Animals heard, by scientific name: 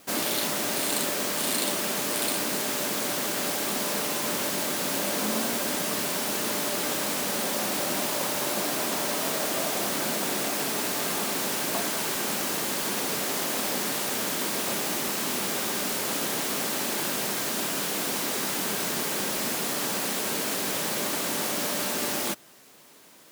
Chorthippus mollis